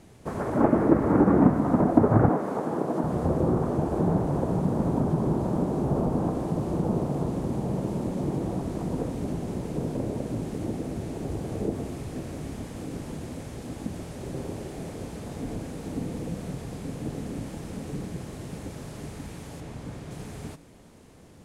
Some more nice thunderclaps from the same storm.
1:18 - Recorded July 1988 - Danbury CT - EV635 to Tascam Portastudio.
field-recording, soundeffect, thunder, thunderstorm